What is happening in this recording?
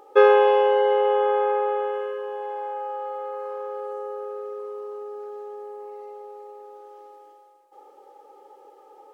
Usyd Piano Chords 08
Assorted chord oneshots played on a piano that I found at the University Of Sydney back in 2014.
Sorry but I do not remember the chords and I am not musical enough to figure them out for the file names, but they are most likely all played on the white keys.
keys, chords, piano